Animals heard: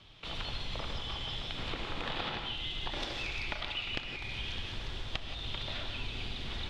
Rose-breasted Grosbeak, Winter Wren